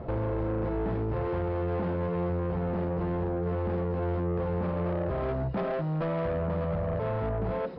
This sound was recorded December 11, 2013, using an Alesis QS8, a Roland 550W Keyboard Amp, the DM1 App for the iPad 2, an M-Audio PreAmp, and MultiTrack Recording Software: Sonar 6 Studio.